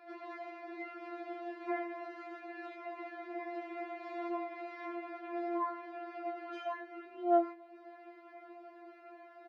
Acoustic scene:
crowded indoor